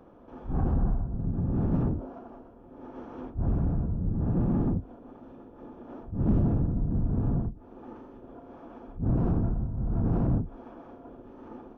Horror Atmosphere2
Some good old fashioned horror ambience. Made using Mixcraft 9.
loop, Horror, Ambience, digital